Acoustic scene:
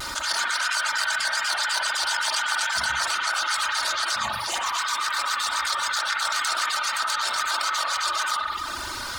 restroom